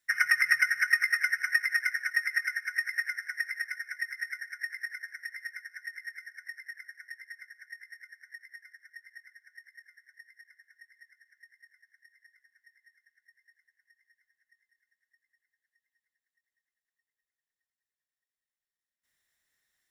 Trance Loop 3
Serum Pluck more punch